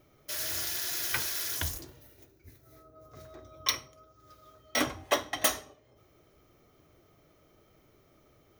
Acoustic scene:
kitchen